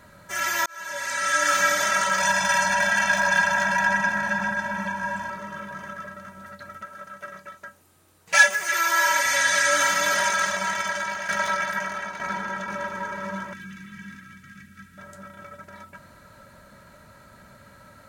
hissing faucet
Faucet hissing. Four different attempts.